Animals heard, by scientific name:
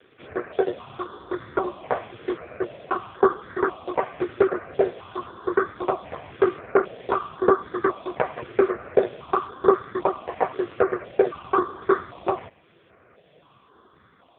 Adenomera marmorata, Boana faber